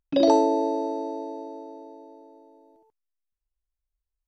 Generic unspecific arftificial space sound effect that can be used in games to indicate an item or achievement was gained
game, effect, jingle, got-item